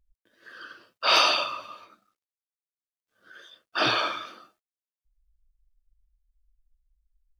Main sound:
sigh